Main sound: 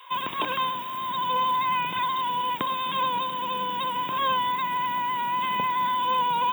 mosquito